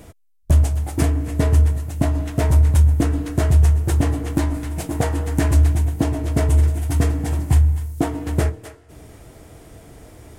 LoFi Djembe Grooves I made, enjoy for whatever. Just send me a link to what project you use them for thanks.
Acoustic, Djembe, LoFi